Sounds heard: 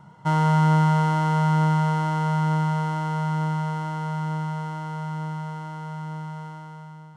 organ, keyboard (musical), musical instrument, music